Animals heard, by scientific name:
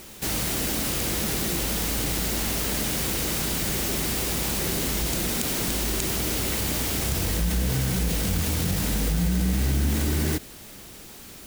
Chorthippus brunneus